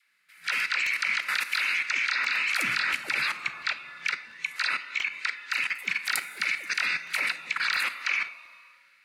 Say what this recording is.
Used as an audio set piece in a zombie-infested forest maze in an amusement park.